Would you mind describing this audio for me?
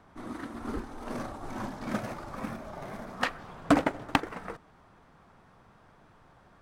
skateboarders attempting tricks - take 05
grinding, skateboard-trucks, wheels